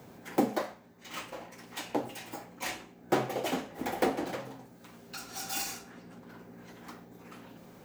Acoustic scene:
kitchen